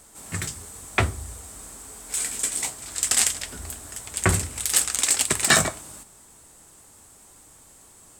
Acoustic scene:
kitchen